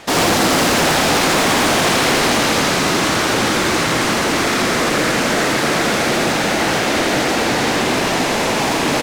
A stereo recording of the Pacific Ocean.
beach, breaking-waves, coast, ocean, pacific, pacific-ocean, sea, sea-shore, seaside, shore, surf, wave, waves